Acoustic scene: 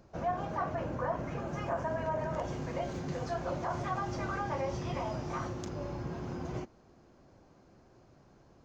subway